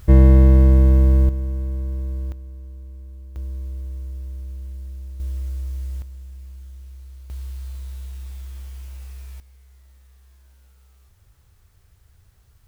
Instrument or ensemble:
fm piano